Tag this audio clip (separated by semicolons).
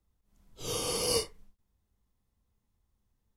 air; breath; noise; shock; shocked; suspense; tension; wind